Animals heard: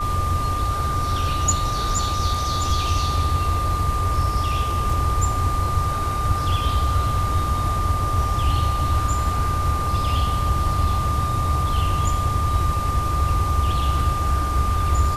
American Crow, Black-capped Chickadee, Ovenbird, Red-eyed Vireo